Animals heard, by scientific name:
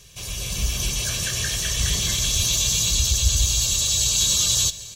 Neotibicen tibicen